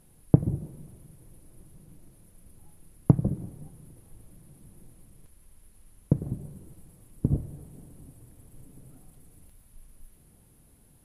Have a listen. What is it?
Some firework cracks in the distance in open field. A good basis for a sound track that gives an impression of a war or fighting in the background. Mix it with lower pitched versions and you get more variation in size of the weapons.